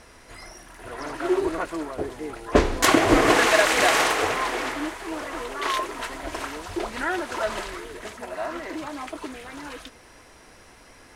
people coming out from sauna, jumping into water outside and talking in spanish and italian. Shure WL183 into Fel preamp, Olympus LS10 recorder. Trollvagen, Vardo, Aland Island